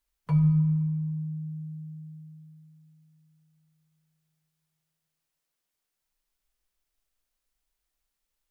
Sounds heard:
keyboard (musical), musical instrument, music